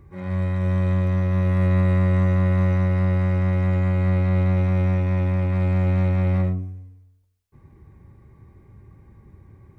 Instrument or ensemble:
cello